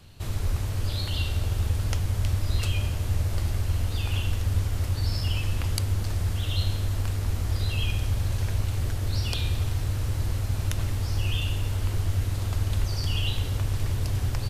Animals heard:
Red-eyed Vireo